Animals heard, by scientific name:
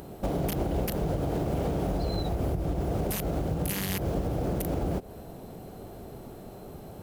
Kikihia muta